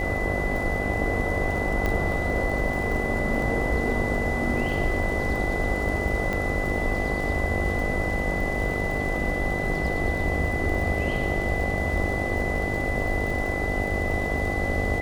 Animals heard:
Great Crested Flycatcher